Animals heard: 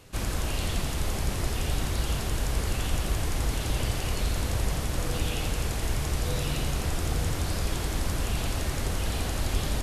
Red-eyed Vireo